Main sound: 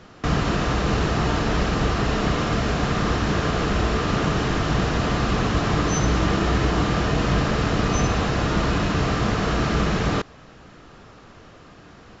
fan